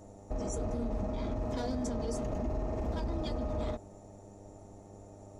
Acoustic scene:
bus